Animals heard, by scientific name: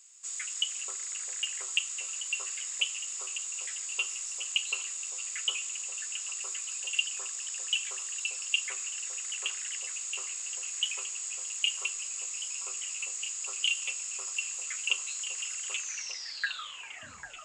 Boana bischoffi, Boana faber, Boana leptolineata, Sphaenorhynchus surdus